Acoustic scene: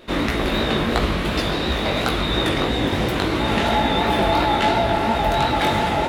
subway station